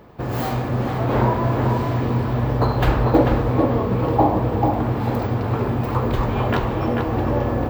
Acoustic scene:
cafe